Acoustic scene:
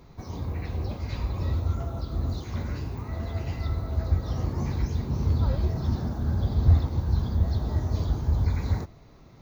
park